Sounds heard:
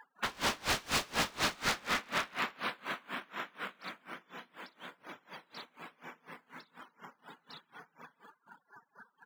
car passing by, car, motor vehicle (road), vehicle